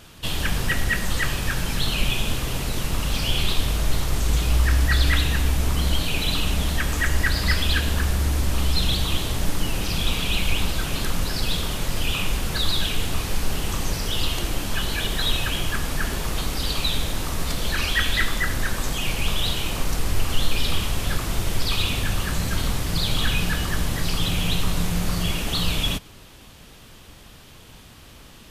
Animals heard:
American Robin, Red-eyed Vireo